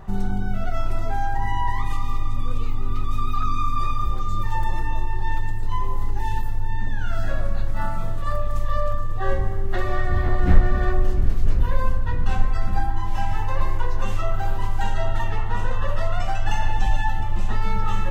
Violin player in suburban train Moscow - Petushki, OMNI mics
Street musician plays violin in a wagon of riding suburban train on Moscow-Petushki route.
Recorded with Roland R-26's internal mics.
street-musician, Moscow, wagon, field-recording, Russian, railway, suburban-train, ambience, crowd, street-music, train-ride, Russia, ride, Petushki, musician, train, violin